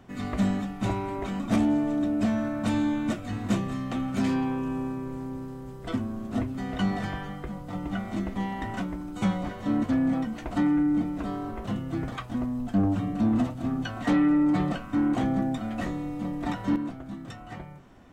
IN thru the window
reversed, Electric, acoustic, rock, splat, guitar